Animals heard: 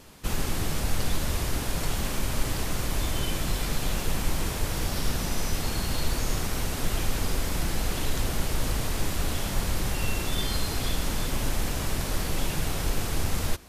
Black-throated Green Warbler, Hermit Thrush